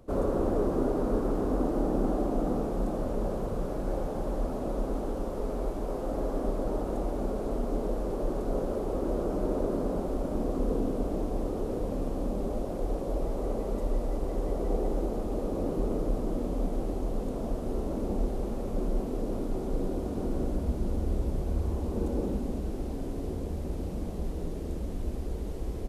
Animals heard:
White-breasted Nuthatch